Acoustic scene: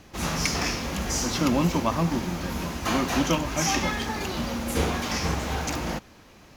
restaurant